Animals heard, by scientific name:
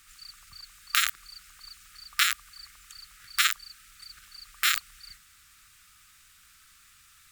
Poecilimon thessalicus